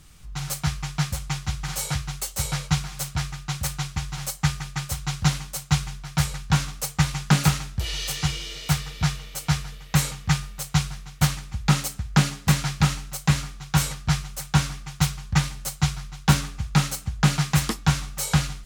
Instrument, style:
drum kit, latin